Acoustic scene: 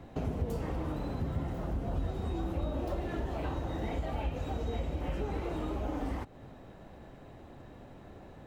subway station